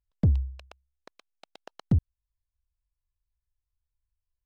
Rhythmmakerloop 125 bpm-42
This is a pure electro drumloop at 125 bpm
and 1 measure 4/4 long. A variation of loop 37 with the same name. An
electronic kick drum and an electronic side stick. It is part of the
"Rhythmmaker pack 125 bpm" sample pack and was created using the Rhythmmaker ensemble within Native Instruments Reaktor. Mastering (EQ, Stereo Enhancer, Multi-Band expand/compress/limit, dither, fades at start and/or end) done within Wavelab.
125-bpm, drumloop, electro